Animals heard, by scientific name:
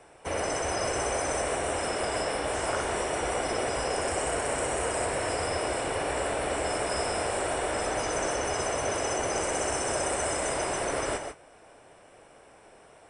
Phyllomedusa distincta